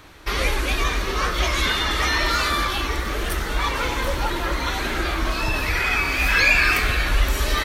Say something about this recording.
School, big break
children, kidsbreak, playground, school